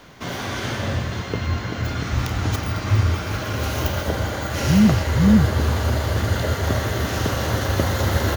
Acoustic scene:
residential area